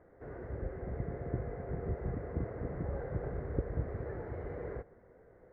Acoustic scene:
subway station